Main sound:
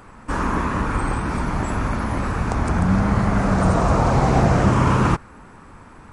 bus